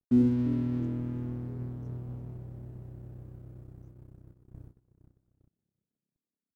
my mini guitar aria pepe
nylon, string